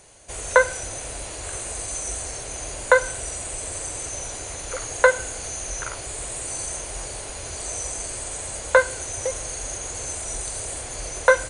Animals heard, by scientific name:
Boana faber